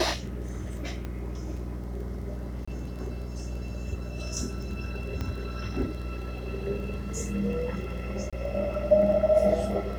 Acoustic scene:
subway